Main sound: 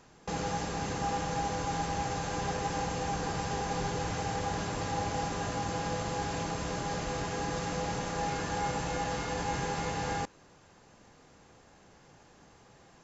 fan